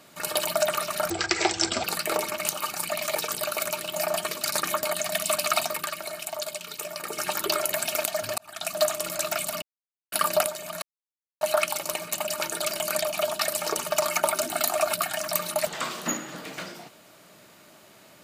Broken mens toilet. Water keeps on running. 30s.